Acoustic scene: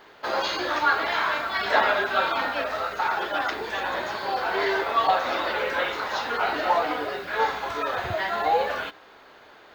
crowded indoor